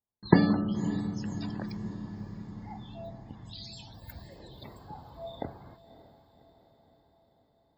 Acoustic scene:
park